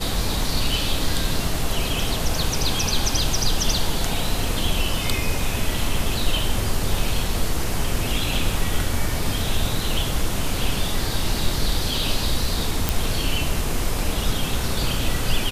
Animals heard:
Eastern Wood pewee, Ovenbird, Red-eyed Vireo, Wood Thrush